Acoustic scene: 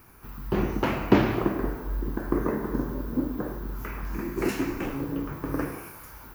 elevator